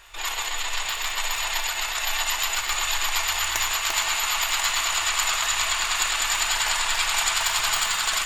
Disc Aluminum, 3 in, On Glass Table Clip1
Spinning 3 inch diameter x 1/8 inch thick aluminum disc on a glass table. Recorded in mono with an Edirol R44 recorder and a Shure SM81 microphone.
table, glass, roll, metal